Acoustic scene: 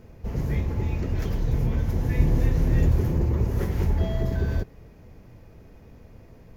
bus